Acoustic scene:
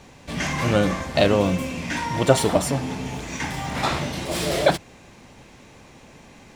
restaurant